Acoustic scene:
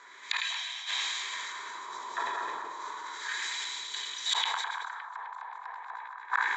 kitchen